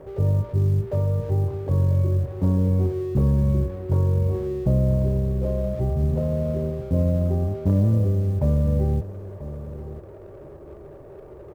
Dark loops 012 simple mix 80 bpm version 1
bass, loop, 80bpm, bpm, 80, piano, loops, dark